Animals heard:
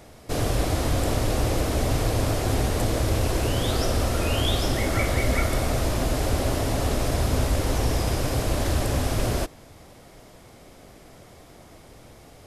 Northern Cardinal